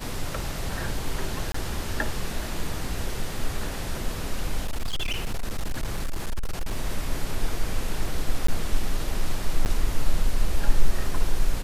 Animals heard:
Red-eyed Vireo